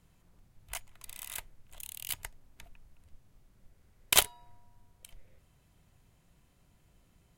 Me firing the shutter of a Pentax ME SUPER SLR at different speeds and operating the self timer.